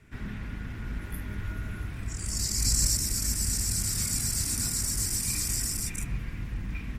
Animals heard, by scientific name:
Gomphocerippus rufus